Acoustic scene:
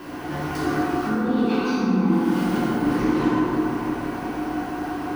elevator